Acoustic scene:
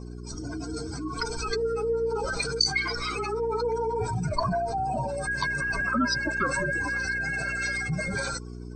restaurant